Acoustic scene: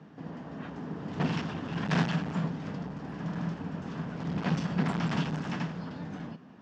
bus